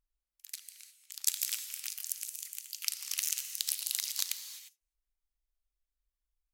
unwrapping a hard candy from its plastic wrapper.